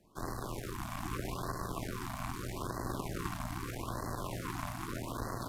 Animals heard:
Yellow-bellied Flycatcher